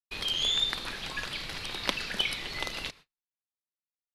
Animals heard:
Iiwi